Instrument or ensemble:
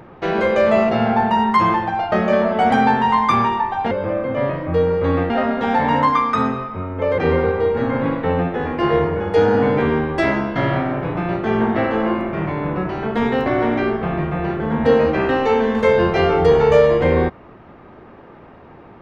solo piano